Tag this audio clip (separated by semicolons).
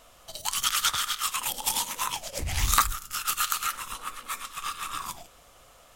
bathroom; cleaning; CZ; Czech; Panska; teeth